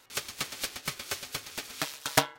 dub drums 018 overdrivedspacebrushes
up in space, echomania, crunchy